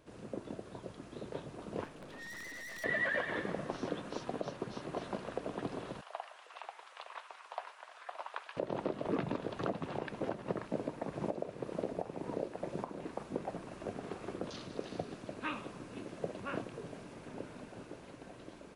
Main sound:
horse neigh